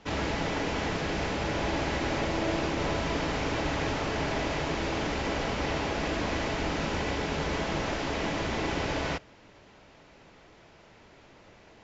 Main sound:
fan